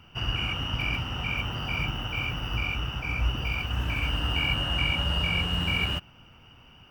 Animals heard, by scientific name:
Oecanthus fultoni